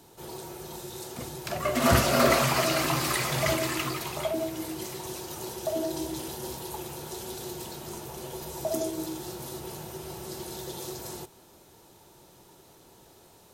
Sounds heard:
phone ringing, running water, toilet flushing